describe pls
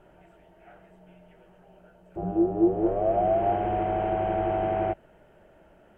Placed some piezo-mics on the back of a solder fume extraction fan to try listen in on the fan accelerating and decelerating. Was not as effective as hoped. Managed to pick up chatter in the background.